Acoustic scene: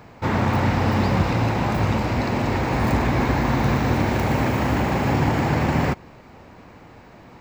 street